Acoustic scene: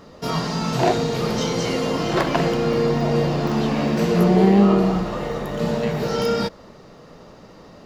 cafe